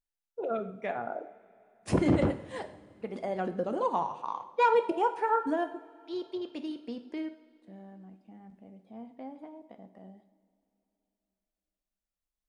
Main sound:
laughter